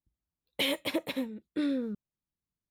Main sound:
throat clearing